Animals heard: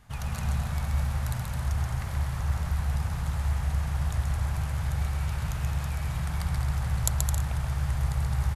Baltimore Oriole